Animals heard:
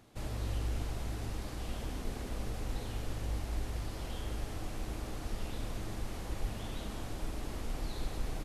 Red-eyed Vireo